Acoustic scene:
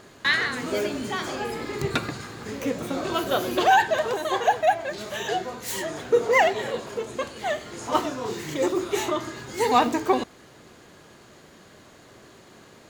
restaurant